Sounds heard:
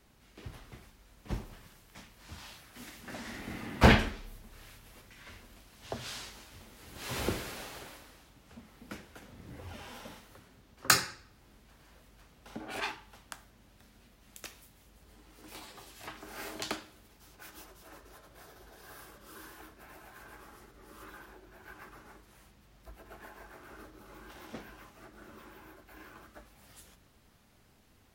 footsteps, light switch